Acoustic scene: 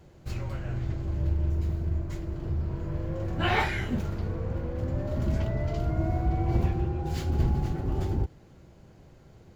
bus